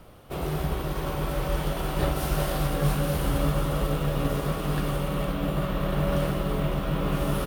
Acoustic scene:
elevator